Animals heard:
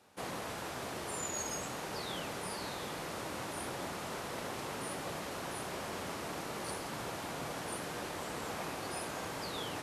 Rufous-collared Sparrow, unidentified bird